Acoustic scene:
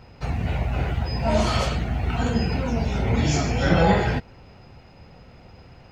restaurant